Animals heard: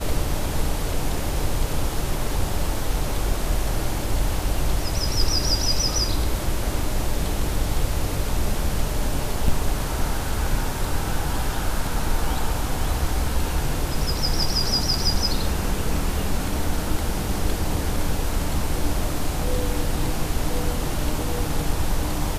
Mourning Dove, Yellow-rumped Warbler